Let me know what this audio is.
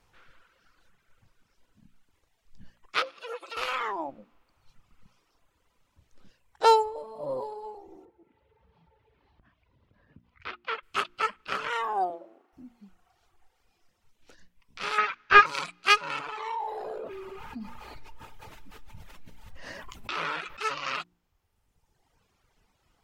Ambience FX2
ambience, ambient, atmos, atmosphere, atmospheric, background, background-sound, soundscape, white-noise